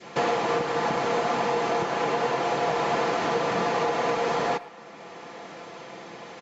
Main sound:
fan